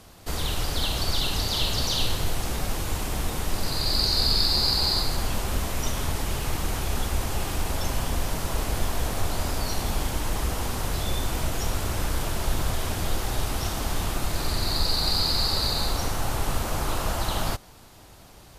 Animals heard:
Eastern Wood pewee, Ovenbird, Pine Warbler